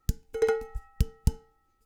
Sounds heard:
dishes and pots and pans, domestic sounds and home sounds